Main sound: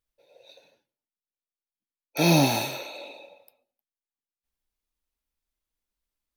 sigh